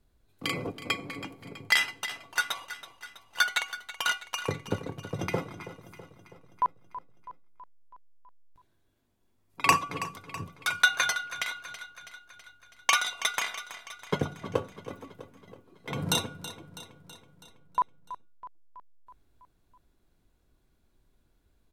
Glass Spirit bottles clanking
stereo, running, catering, field-recording, water